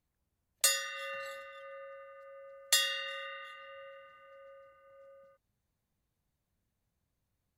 160903 Golf Bell Golspie
Bell rings twice, then golf-buggy starts and drives some meters to the next green. The bell hangs on the beautiful golfcours of Golspie in northern Scotland leaving the sixth green to signalize the next flight to proceed.
bells, field-recording, ships-bells, sports